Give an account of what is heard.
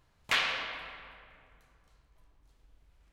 Wood Hit in Hall
A plank falling on the floor in a pretty big empty basement at our school (HKU - KMT, Hilversum, Netherlands). Recorded in Stereo (XY) with Rode NT4 in Zoom H4.